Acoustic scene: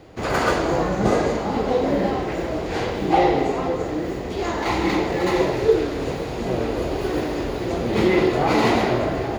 crowded indoor